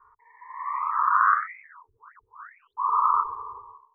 drawn synthesis
edited, sample, synthesis